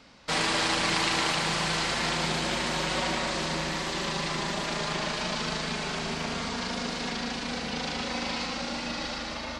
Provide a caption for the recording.
police chopper car
Police helicopter and a dozen cop cars, including a K-9 unit searching the hood, recorded with DS-40 and edited in Wavosaur. Walking out to the car while chopper circles overhead.